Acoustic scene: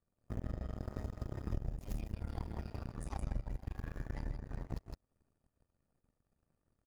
car